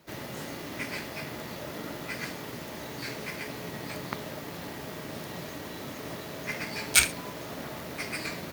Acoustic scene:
park